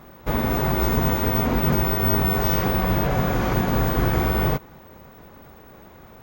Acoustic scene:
elevator